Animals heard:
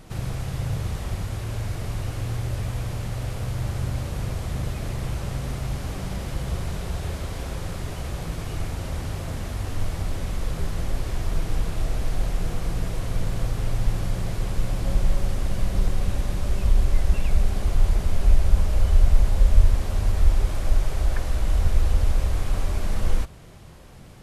Baltimore Oriole